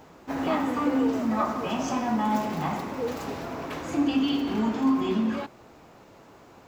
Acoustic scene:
subway station